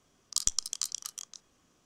Dice Shaking in Hand
A pair of dice being shaken around in someone's hand